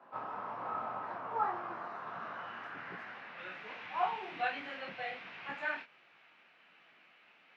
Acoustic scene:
residential area